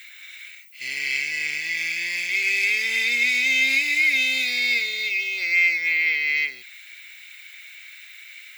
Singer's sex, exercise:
male, scales